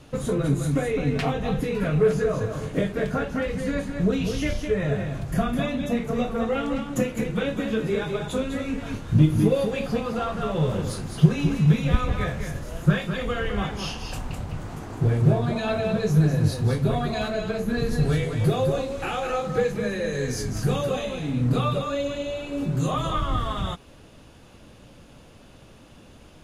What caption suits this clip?
One of the many stores near Times Square (NYC) which are perpetually going out of business installed this public address system recently and was "going to town" trying to bring in customers. It didn't really appear to be impressing anyone.
barker, new-york-city, pitch-man, public-address, sale, sidewalk, times-square